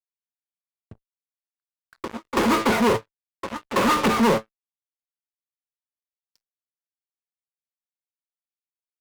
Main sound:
cough